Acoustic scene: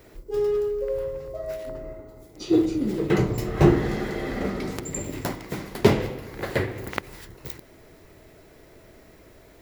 elevator